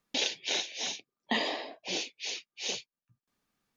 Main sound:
sniff